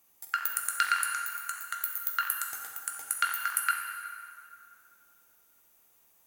Sequence of 32 regular bleeps with a dirty attack. Tuned about F, high frequencies.
bip, chip, granular, lo-fi, loop, sync, tempo